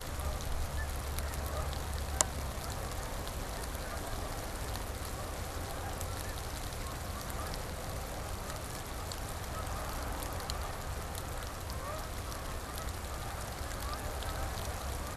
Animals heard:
Canada Goose